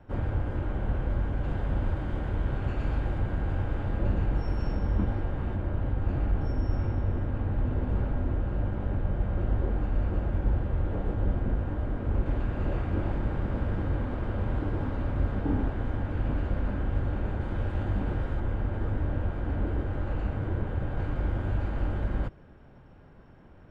Tren Int. Train Room Tone Inc. Proxima Parada
Esol, Inc, Int, Parada, Proxima, Room, Tone, Train, Tren